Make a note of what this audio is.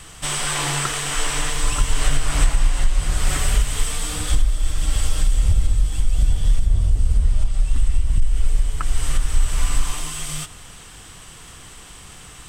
Hexacopter drone flight
I recorded this sound on the stage with Zoom H4n and Sennheiser shotgun mic.
hexacopter, copter, radio, pilot, flight, drone, control